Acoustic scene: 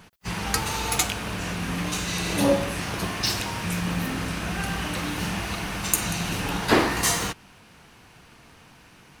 restaurant